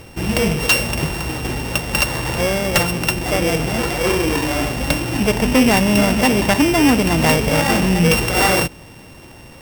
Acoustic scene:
restaurant